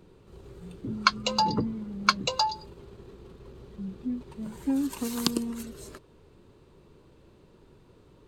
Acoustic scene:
car